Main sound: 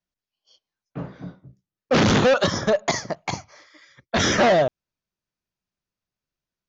cough